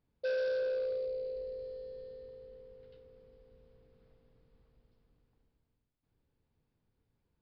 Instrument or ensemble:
mbira mavembe (gandanga)